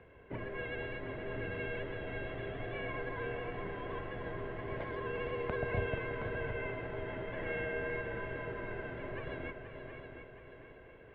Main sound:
mosquito